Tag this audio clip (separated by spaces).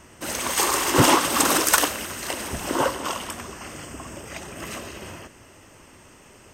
beach tunisia